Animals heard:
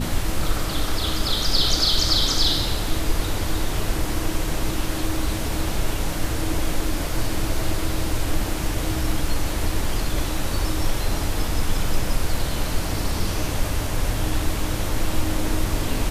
Ovenbird, Winter Wren